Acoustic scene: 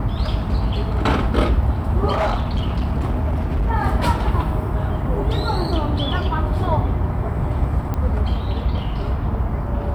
park